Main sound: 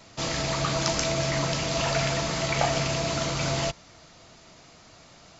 pump